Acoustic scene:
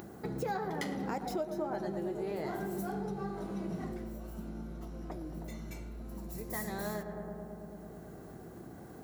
restaurant